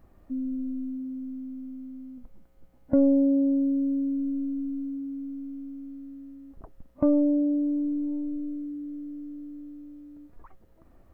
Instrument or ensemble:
electric guitar